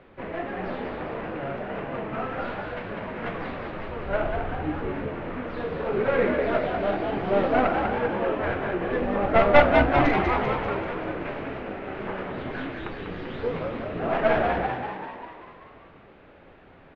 market ext covered meat butchers voices arabic birds Casablanca, Morocco MS
arabic, market